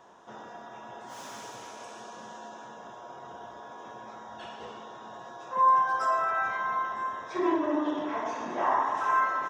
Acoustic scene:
subway station